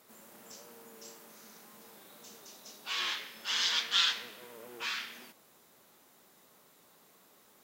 20151113 03.forest.jays
Harsh Jay callings and forest ambiance with many singing birds and buzzing insects. This sample was recorded right below the crown of Pinsapo de las Escaleretas monumental tree, at 1000 m above the sea on Sierra de las Nieves Natural Park (Ronda, S Spain) during an unusually warm autumn. Sennheiser MKH60 + MKH30 into Shure FP24 preamplifier, PCM M10 recorder. Decoded to Mid-side stereo with free Voxengo VST plugin.
ambiance, autumn, birds, field-recording, forest, garrulus-glandarius, insects, Jay, mountains, nature, south-spain